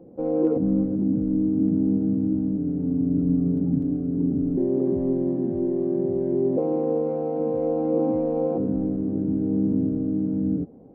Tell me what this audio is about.
Synthloop in 120bpm with some easy filteringwarp.
loop, pad